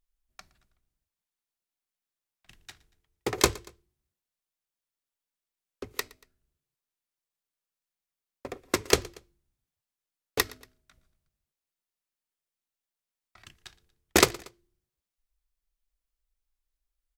phone hotel pickup, put down various
phone, hotel